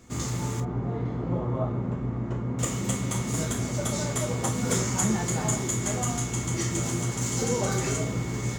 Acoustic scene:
cafe